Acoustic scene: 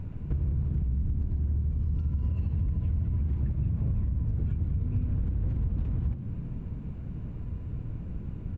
car